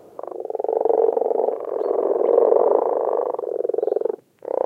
Frogs Croaking 4
A stereo field-recording of many frogs (Rana temporaria) croaking at the beginning of the mating season.Filtered below 100 Hz due to windy conditions. Rode NT4 with Dead Kitten > FEL battery pre-amp > Zoom H2 line in.
croak, croaking, field-recording, frogs, plop, pond, rana-temporaria, stereo, xy